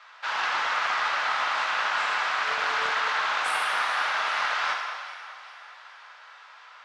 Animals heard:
White-eared Ground-Sparrow